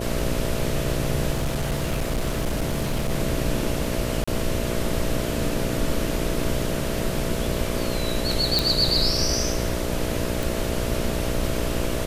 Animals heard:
Black-throated Blue Warbler